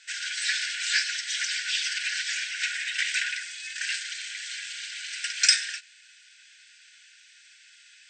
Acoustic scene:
kitchen